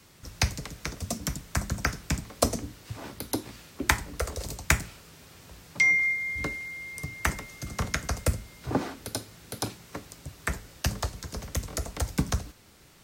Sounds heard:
keyboard typing, phone ringing